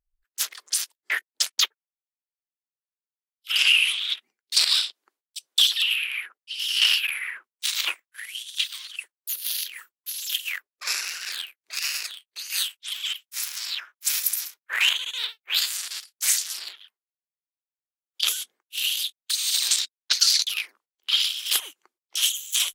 An assortment of rat creature vocalizations made using mouth movements. Could be used for any sort of insect- or rat-like creature.
Recorded with a Neumann KM-184 into a Sound Devices MixPre-3 II.
I make sound and music for games.